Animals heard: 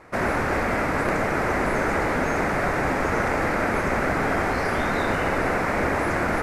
Rufous-breasted Wren